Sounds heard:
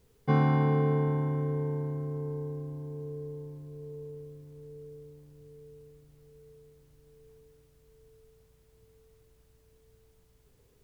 strum, guitar, plucked string instrument, musical instrument, music